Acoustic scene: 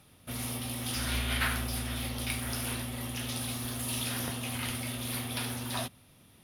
restroom